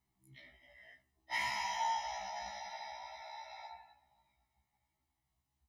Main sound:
sigh